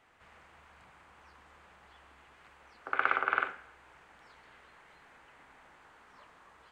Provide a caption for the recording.
A stereo field-recording of two Woodpeckers drumming separate trees in a Scots Pine (Pinus sylvestris) stand. Recorded during a powdery snow shower. Rode NT-4 > FEL battery pre-amp > Zoom H2 line in.